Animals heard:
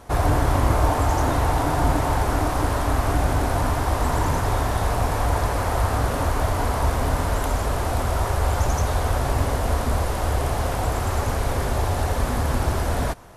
Black-capped Chickadee